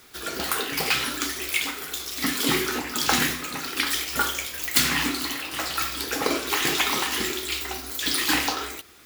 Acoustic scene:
restroom